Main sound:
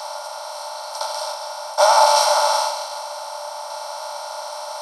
sneeze